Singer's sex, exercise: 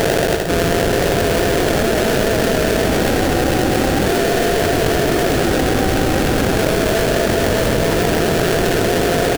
male, arpeggios